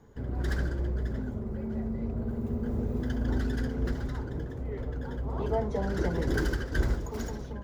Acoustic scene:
bus